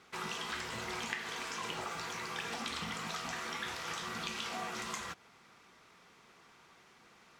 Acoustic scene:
restroom